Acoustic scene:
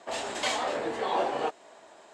cafe